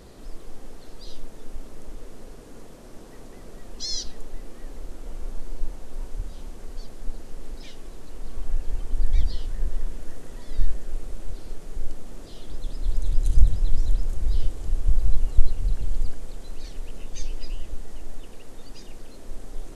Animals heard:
Chinese Hwamei, Eurasian Skylark, Hawaii Amakihi